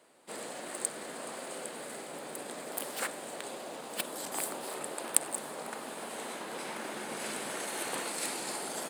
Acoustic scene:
residential area